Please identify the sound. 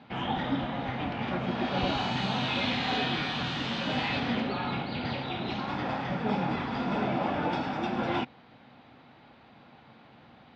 General ambient (featuring a band of Gnawa musicians) recorded from a roof of the Fez Medina.
Zoom H2
16 bit / 44.100 kHz (stereo)
Fez, Morocco - february 2010